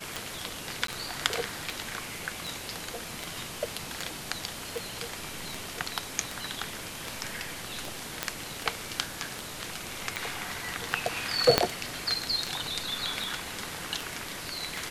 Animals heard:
Apapane, Hawaii Creeper